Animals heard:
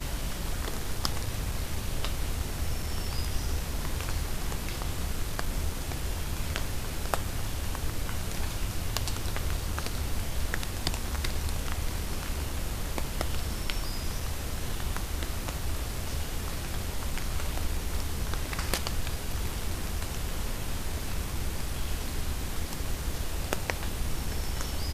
Black-throated Green Warbler